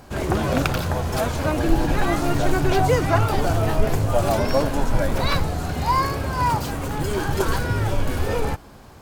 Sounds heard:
conversation, speech, human voice